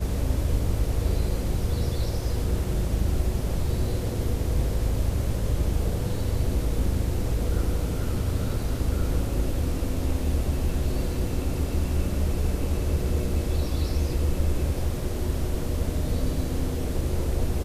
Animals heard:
American Crow, Hermit Thrush, Magnolia Warbler, Northern Flicker